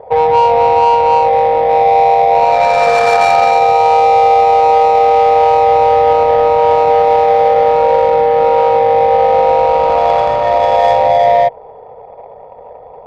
garden chimes 2 stretched pad
Luscious evolving tones derived from
"garden chimes 2" (by monterey2000), run through Metasynth's spectral synth with slow attacks. (Check monterey2000's current license on "garden chimes 2" if you use this sound).